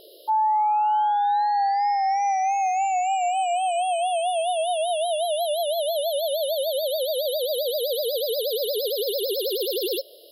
Generated with Cool Edit 96. Sounds like a UFO taking off...